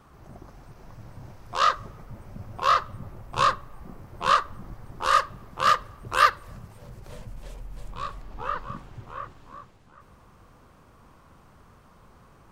Common Raven - Yellowstone National Park
a recording from the sound library of Yellowstone national park provided by the National Park Service
nature, raven, call, common-raven, bird, field-recording